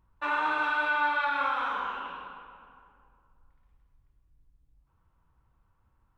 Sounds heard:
screaming, human voice